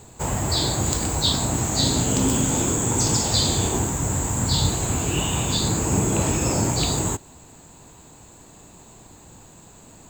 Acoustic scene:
park